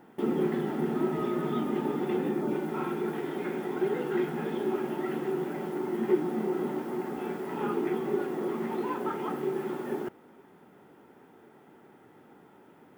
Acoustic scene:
park